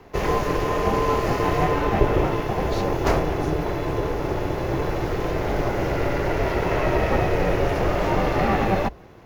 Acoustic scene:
subway